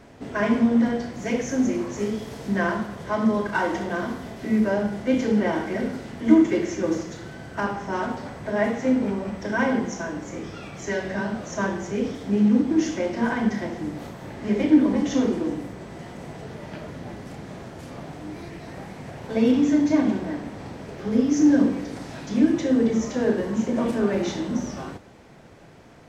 Berlin mainstation april18th2010a
Arriving and departing trains and announcements at Berlin main station, lower deck. Zoom H2
announcement, train, station